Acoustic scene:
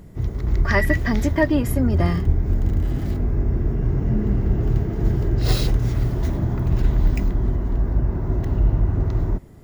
car